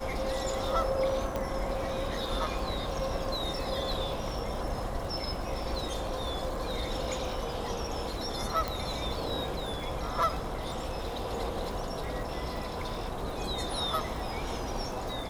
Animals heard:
Canada Goose, unidentified bird